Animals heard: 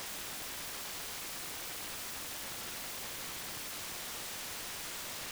American Crow, Red-eyed Vireo, Veery